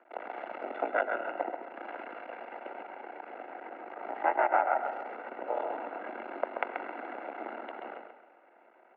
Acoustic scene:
car